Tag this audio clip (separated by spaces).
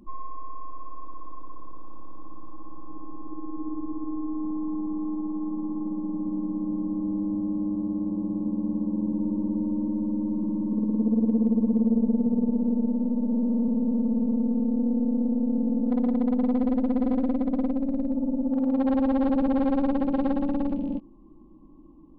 mood scary soundscape space-exploration